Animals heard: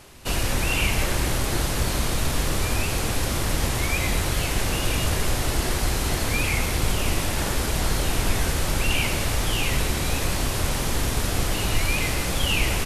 Great Crested Flycatcher, Veery